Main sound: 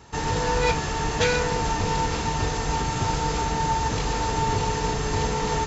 slide rail